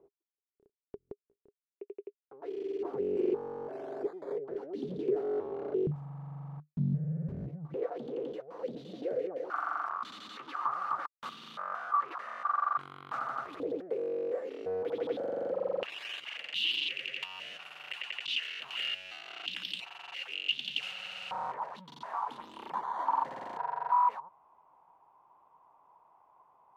A nother hardcore loop.
If i had to give it a girls name i would pick,
.... Lacy
breakcore, dancefloor, devastation, skinny